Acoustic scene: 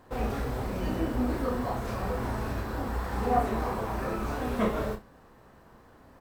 cafe